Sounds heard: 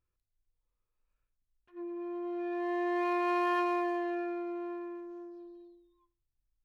wind instrument and woodwind instrument, musical instrument, music